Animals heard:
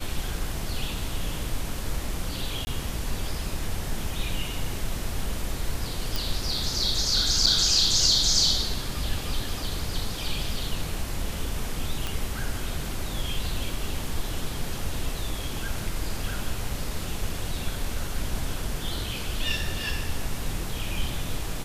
American Crow, Blue Jay, Ovenbird, Red-eyed Vireo